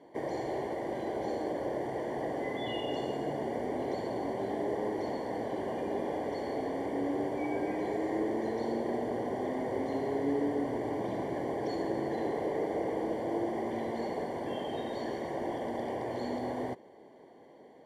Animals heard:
American Robin, Wood Thrush